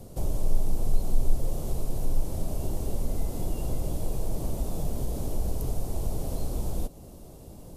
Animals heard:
Hermit Thrush